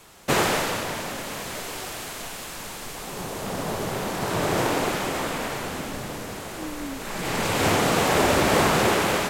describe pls
mar llafranc close perspective sea waves
perspective, close, waves, sea, mar